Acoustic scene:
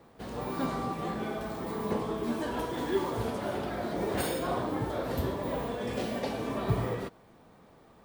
cafe